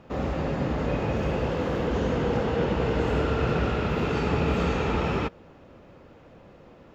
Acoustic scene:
subway station